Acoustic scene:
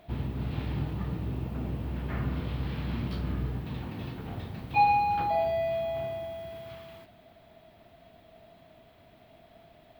elevator